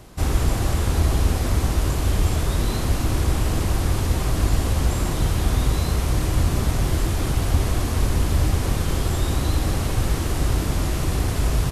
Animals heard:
Eastern Wood-Pewee